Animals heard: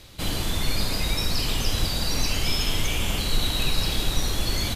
Red-eyed Vireo, Tufted Titmouse, Winter Wren